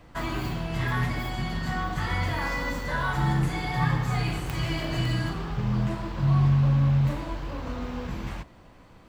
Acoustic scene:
cafe